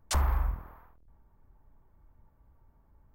Load Drum 1
These are some really neat, long distorted kicks.
base, kick, fun, distortion